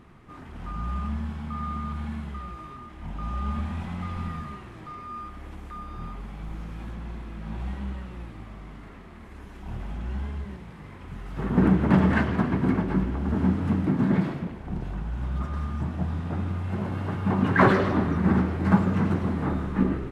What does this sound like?
Volvo wheel loader
A wheel loader in action
at a construction site.
Zoom h4n Pro
Wave lab
ambience, background-sound, engine, excavator, field-recording, h4n, loader, motor, pro, volvo, wheel, wheeled-loader, wheel-loader, Zoom